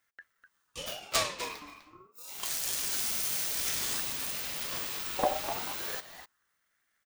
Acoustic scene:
restroom